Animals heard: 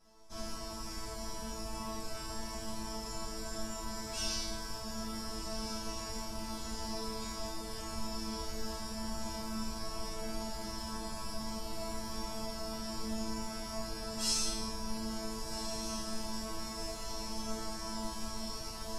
Cedar Waxwing, Gray Catbird